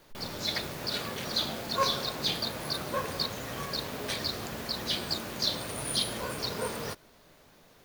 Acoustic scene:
park